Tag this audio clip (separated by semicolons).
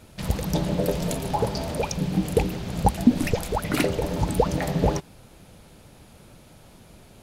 bats; owl; cave; cauldron